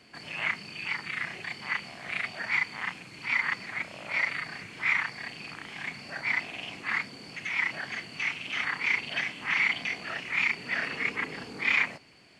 Night Ambience Country
Frogs, insects and crickets from a close wet crop.
Ambience, Environment, Outdoors, Frogs, Atmosphere